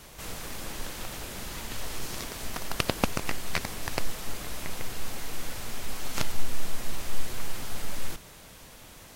fist clenching (4)
Just made some anime style fist clenching sounds cause I wasn't able to find it somewhere.
clench, anger, clenching, anime, clenched, fist, fight